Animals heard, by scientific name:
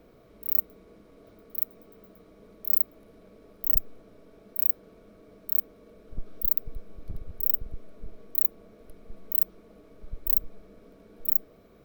Ancistrura nigrovittata